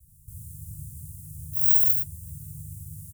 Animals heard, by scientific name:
Antaxius difformis